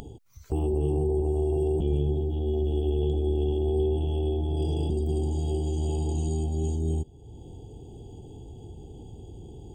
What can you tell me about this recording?
Deep voice 01
Recorded a monks chanting myself and edited on audition
Buddha, Buddhism, chant, Deep, mantra, meditation, monastery, monk, monks, Singing, Thorat, Voice